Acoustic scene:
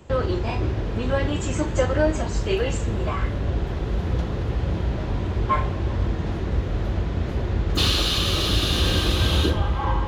subway